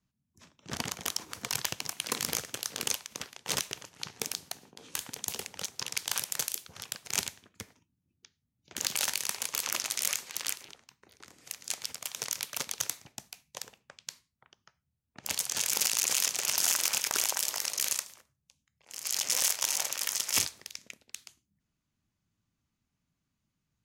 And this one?
Packet handling
Handling a packet of sweets